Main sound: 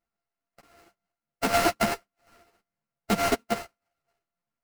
cough